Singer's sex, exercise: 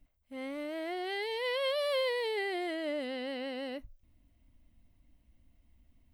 female, scales